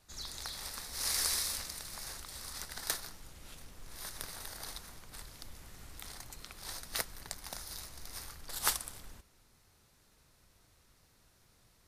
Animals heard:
Ovenbird